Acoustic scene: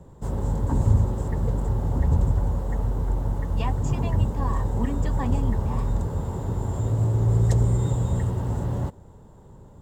car